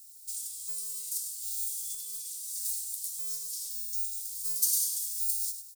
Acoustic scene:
cafe